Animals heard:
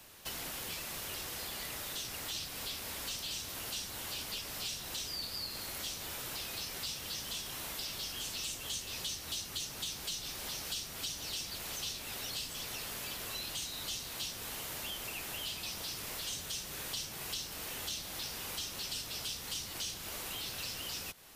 Mocking Cliff-Chat